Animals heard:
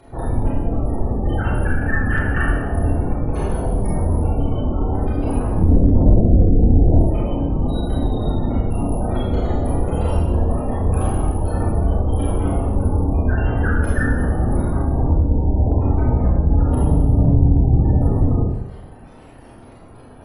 American Robin